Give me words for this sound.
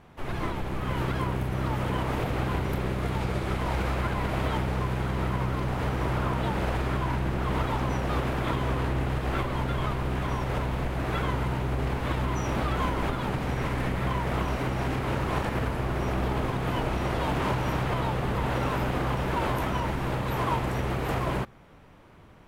Windy day at the Getaria beach with seagulls flying, Euskadi
Día ventoso en la playa de Getaria con algunas gaviotas volando cerca, Euskadi
Zoom H4n